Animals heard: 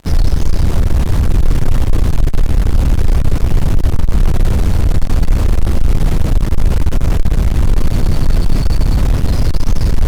Dark-eyed Junco, Magnolia Warbler